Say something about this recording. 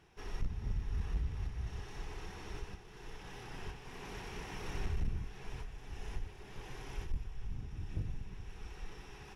Large droning sound, from a water filtration system.
drone, industrial, machinery